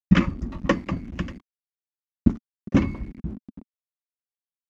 awfulTHEaudio runterfallen 04
2 things falling on an carpet ground touching an metal chair, taken with AKGc4000b
thing, metal, carpet, ground, falling-down